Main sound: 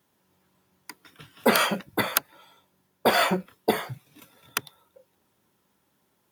cough